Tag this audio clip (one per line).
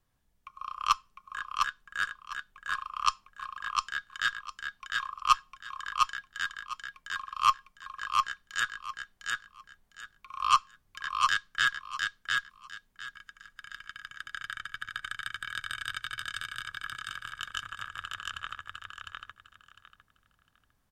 handheld
Guiros
percussional